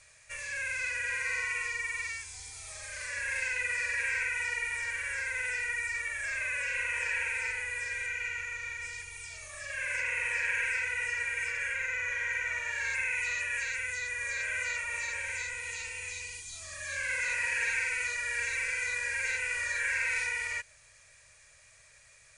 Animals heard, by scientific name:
Physalaemus albonotatus